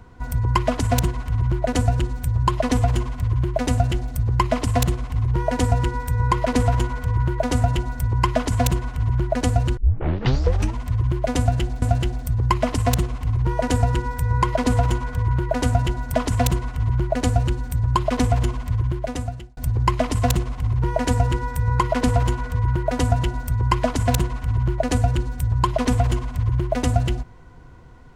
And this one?
Minimal Lift B (125 bpm)
build, lift, minimal-techno, tech-house, techno